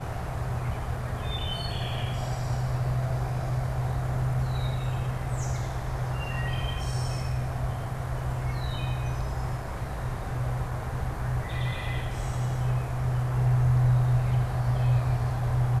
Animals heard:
Red-winged Blackbird, Wood Thrush